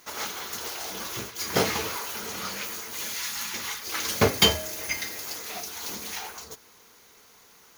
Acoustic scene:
kitchen